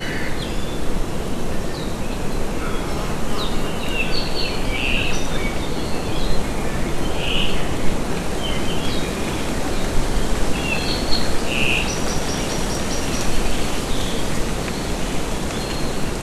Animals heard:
Apapane, Iiwi